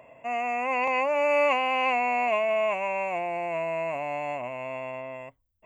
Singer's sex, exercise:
male, scales